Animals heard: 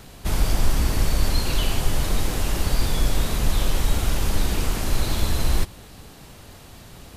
Eastern Wood pewee, Red-eyed Vireo, Winter Wren